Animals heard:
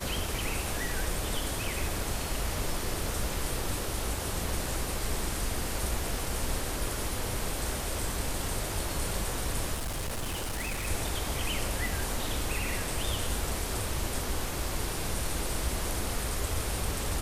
Black-headed Grosbeak